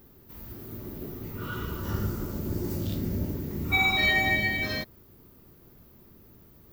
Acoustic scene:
elevator